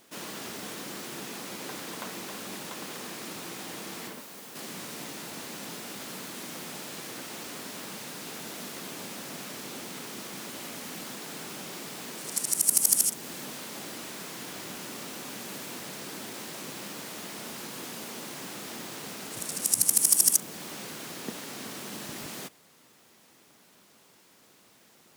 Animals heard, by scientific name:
Chrysochraon dispar